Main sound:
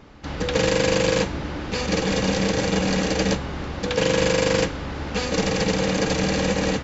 slide rail